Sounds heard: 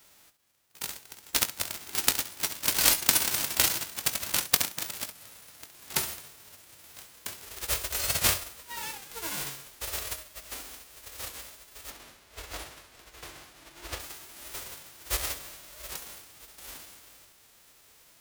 door open close, footsteps, keychain